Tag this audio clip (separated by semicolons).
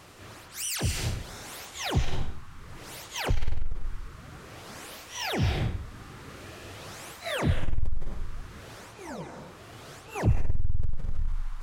Alien; Gun; Impact; Laser; Outer; Phaser; Sci-Fi; Shoot; Space; Spaceship; Weapon; Weird